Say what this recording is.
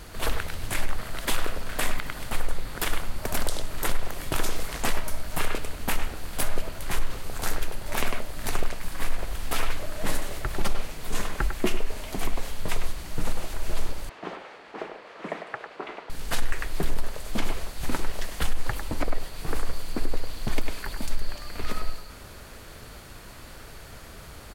Son de pas dans des graviers. Son enregistré avec un ZOOM H4N Pro et une bonnette Rycote Mini Wind Screen.
Sound of footstep in gravel. Sound recorded with a ZOOM H4N Pro and a Rycote Mini Wind Screen.